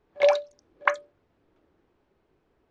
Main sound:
drip